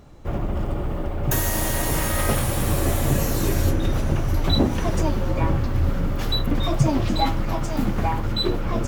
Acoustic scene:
bus